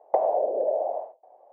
Here's a heap of snapshot samples of the Synare 3, a vintage analog drum synth circa 1980. They were recorded through an Avalon U5 and mackie mixer, and are completely dry. Theres percussion and alot of synth type sounds.